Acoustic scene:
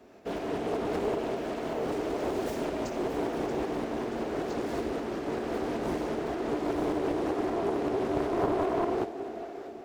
subway